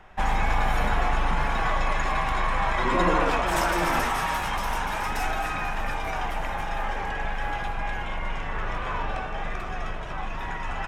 American football in Lexington, Kentucky.